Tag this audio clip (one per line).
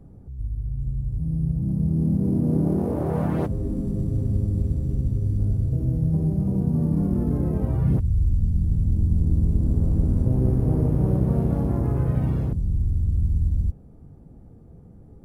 beats
sounds
weird